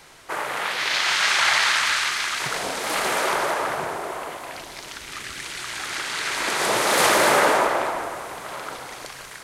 124-Portsmouth-Pebble-beach-2-minutes
Seaside recording at the Portsmouth beach April 2012, with an Olympus LS-10.
No filtering, no editing.
Just another day with Stout Games!
beach, field-recording, ocean, pebble-beach, pebbles, sea, stones, stout-games, water, waves